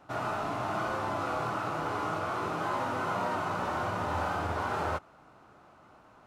This sample is part of the "Space Machine" sample pack. 2 minutes of pure ambient deep space atmosphere. Space race car with an overheated but musical motor.
drone, experimental, space, soundscape